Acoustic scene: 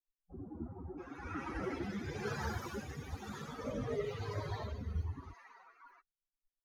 street